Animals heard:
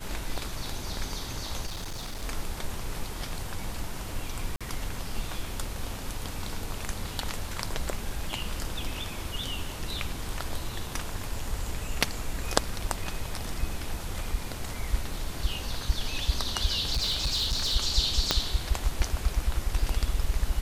Black-and-white Warbler, Ovenbird, Red-eyed Vireo, Scarlet Tanager, Unknown